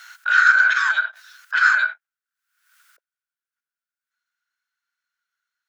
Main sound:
cough